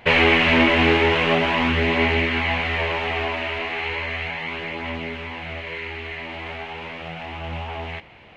THE REAL VIRUS 08 - BANDPASS VOWELPAD - E2
Big full pad sound. Nice filtering. All done on my Virus TI. Sequencing done within Cubase 5, audio editing within Wavelab 6.
multisample, pad